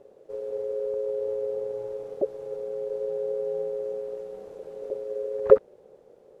White Noise
Radio, effect, sample, White